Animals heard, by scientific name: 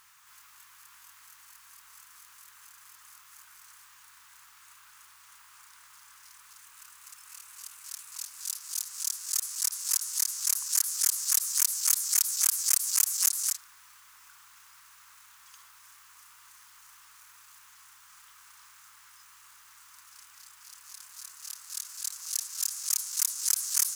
Pseudochorthippus montanus